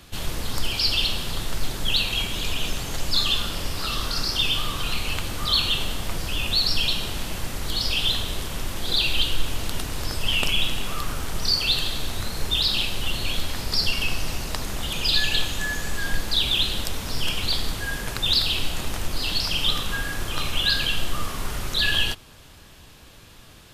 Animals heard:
American Crow, Black-and-white Warbler, Blue Jay, Eastern Wood pewee, Red-eyed Vireo